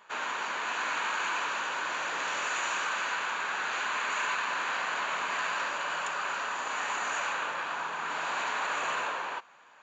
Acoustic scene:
street